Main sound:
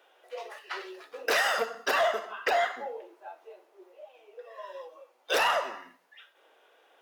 cough